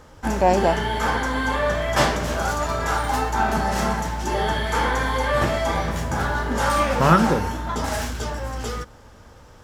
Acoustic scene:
cafe